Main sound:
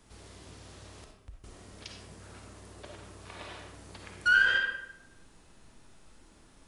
horse neigh